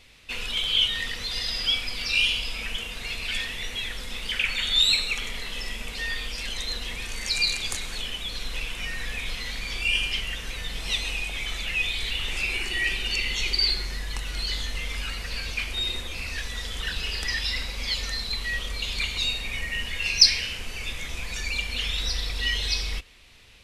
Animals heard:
Apapane, Iiwi, Omao